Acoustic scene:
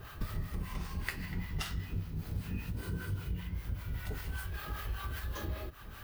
elevator